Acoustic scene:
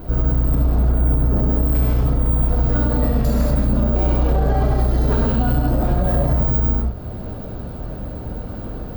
bus